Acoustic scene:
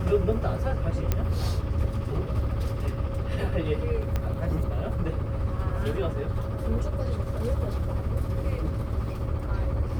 bus